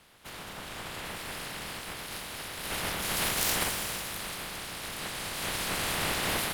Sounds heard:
waves and surf, ocean, water